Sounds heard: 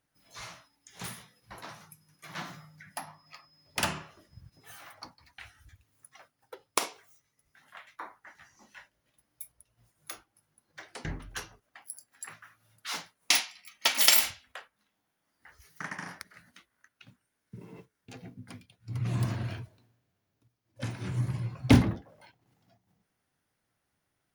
door open close, footsteps, keychain, light switch, wardrobe drawer open close